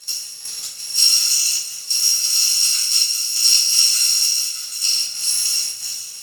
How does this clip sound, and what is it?
Downtown LA 07
One in a set of downtown los angeles recordings made with a Fostex FR2-LE and an AKG Perception 420.
street, angeles, downtown, urban, field-recording, traffic, ambient, field, ambience, city, people, recording, los